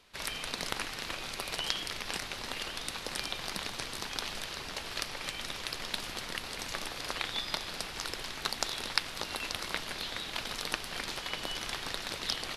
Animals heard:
Apapane, Iiwi